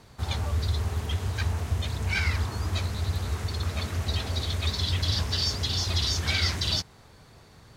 Bird callings (Melodious Warbler, Mediterranean Gull, Black-winged Stilt, Common Coot), insect buzzings and, at 5 minutes, a passing bike. Recorded near Laguna Ballestera (La Lantejuela, Sevilla Province, S Spain) using Primo EM172 capsules inside widscreens, FEL Microphone Amplifier BMA2, PCM-M10 recorder